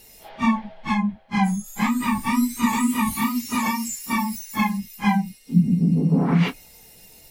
Touch Down Music EDM
Touch Down Drop Music
hop, music, edm, touchdown, hip, beat, club, trance